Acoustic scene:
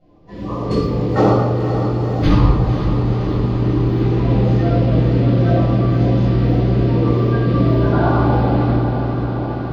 cafe